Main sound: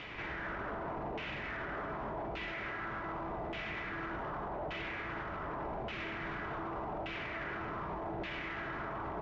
fan